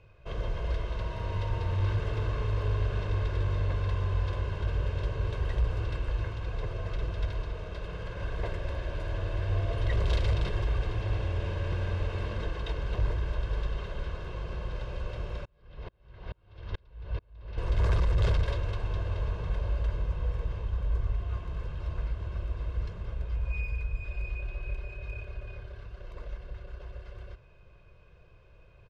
Two dogs, a human, a Land Rover Defender and the road.